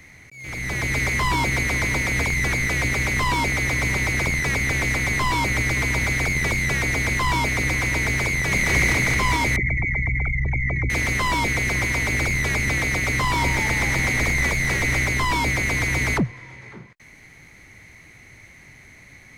Made on a Waldorf Q rack
screech, waldorf, synthesizer, loop, harsh, noise, 120bpm